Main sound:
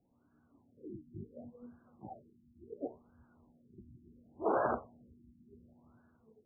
sniff